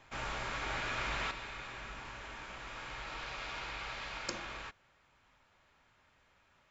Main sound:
valve